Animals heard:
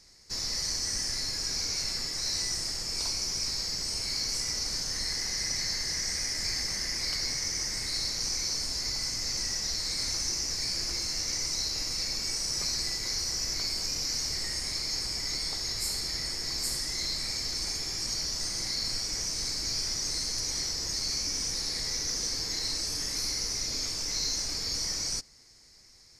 Amazonian Barred-Woodcreeper, Cinnamon-throated Woodcreeper